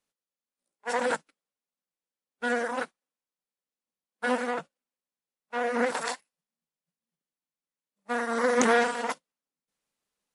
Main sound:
insect buzz